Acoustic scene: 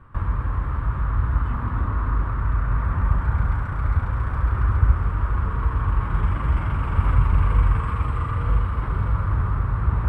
street